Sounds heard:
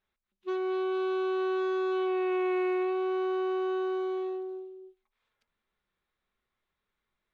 wind instrument and woodwind instrument, musical instrument, music